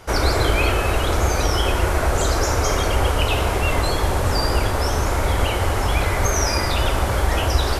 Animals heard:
Gray Catbird